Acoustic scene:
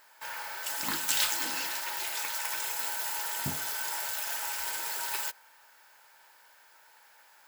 restroom